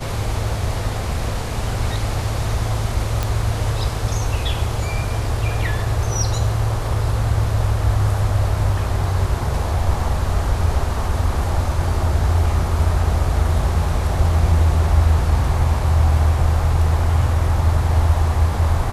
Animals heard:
Gray Catbird